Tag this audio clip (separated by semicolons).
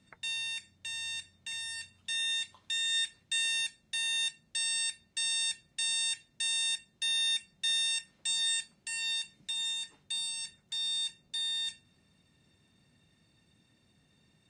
ambiance; clock; field-recording